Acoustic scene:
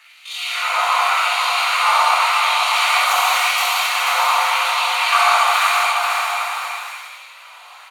bus